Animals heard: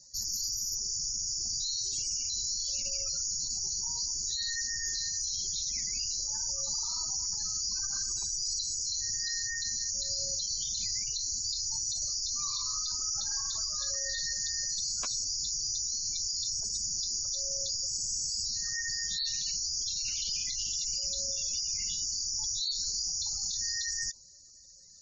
Buff-throated Saltator, Gray-fronted Dove, Mealy Parrot, Screaming Piha